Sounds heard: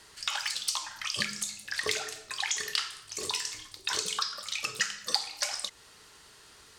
bathtub (filling or washing), water, domestic sounds and home sounds